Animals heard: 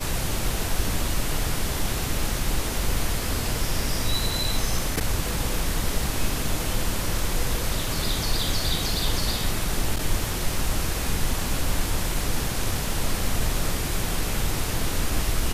Black-throated Green Warbler, Ovenbird